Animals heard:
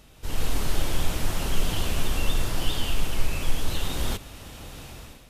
American Robin, Red-eyed Vireo